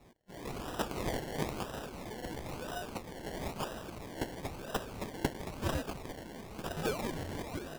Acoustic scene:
car